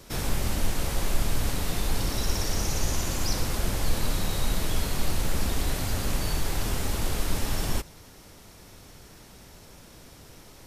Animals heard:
Black-throated Green Warbler, Northern Parula, Winter Wren